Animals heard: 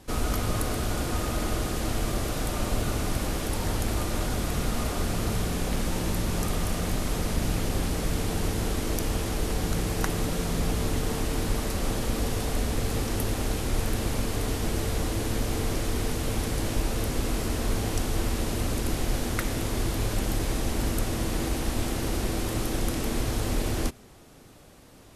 Canada Goose